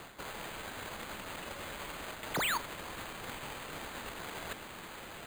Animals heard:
Hermit Thrush, Red-eyed Vireo